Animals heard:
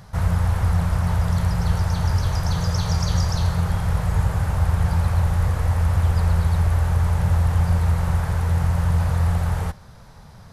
American Goldfinch, Ovenbird